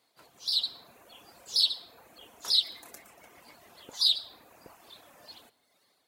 some wind may blow :)